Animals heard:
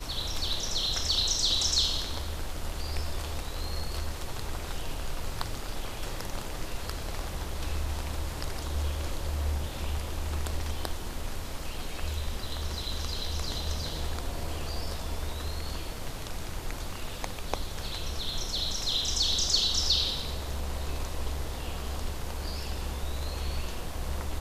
Eastern Wood pewee, Ovenbird, Red-eyed Vireo